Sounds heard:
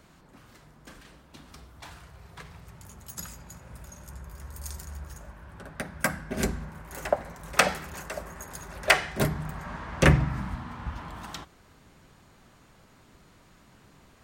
door open close, footsteps, keychain